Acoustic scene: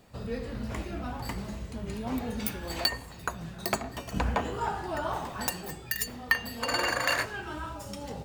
restaurant